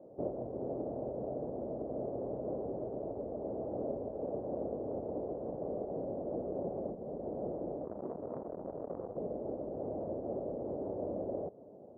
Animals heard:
Eastern Wood-Pewee